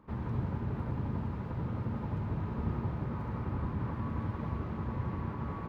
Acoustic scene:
car